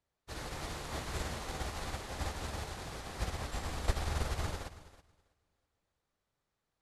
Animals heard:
Black-capped Chickadee